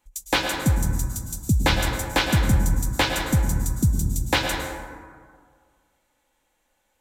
beat7 90BPM
stabs, dance, radio, jingle, move, interlude, instrumental, trailer, pbm, drop, part, club, background, beat, sample, music, pattern, chord, loop, mix, dancing, broadcast, disco, stereo, sound, intro, podcast, rap, hip-hop